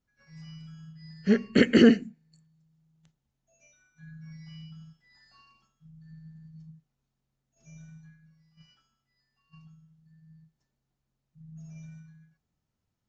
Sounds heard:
keyboard typing, phone ringing